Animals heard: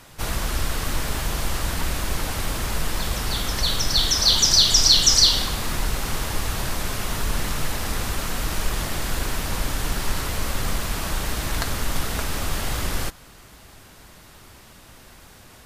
Ovenbird